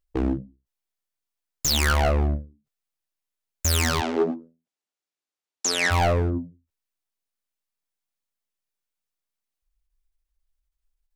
Nothing,but an acid like sound designed randomly using Modular synth,on Caustic 3.
caustic, modular-synth, phaser